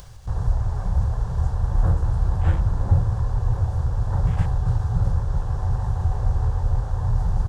Atmosphere in the cold tambour of the passenger wagon. Wheels rolling on the rails. The thunder wagon hitch.
Recorded 01-04-2013.
XY-stereo, Tascam DR-40, deadcat